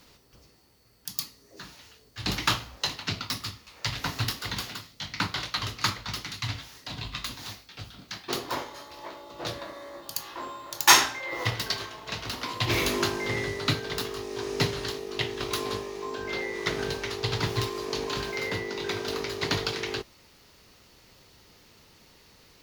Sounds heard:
coffee machine, keyboard typing, phone ringing